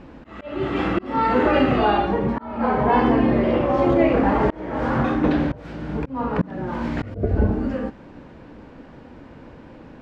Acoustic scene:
cafe